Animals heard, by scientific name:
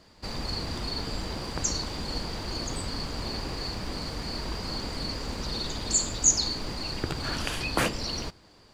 Gryllus campestris